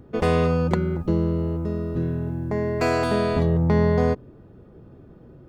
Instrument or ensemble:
acoustic guitar